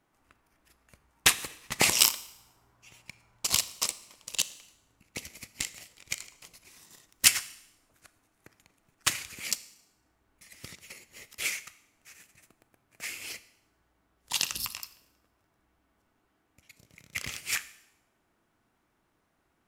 Matchbox Open and Close
Opening and closing of a small matchbox filled with 20 matchsticks. The movement was performed multiple times at various speeds.
Recorded with Sennheiser ME 64 on Focusrite Scarlett.
Flame, Lighting, Matchsticks, Match-Box, Light, Burning, Matches, Fire, Match, Matchbox, Starting, Phosphorus, Moving, Rattling, Box